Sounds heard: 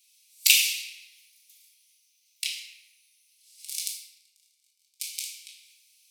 crackle, fireworks, explosion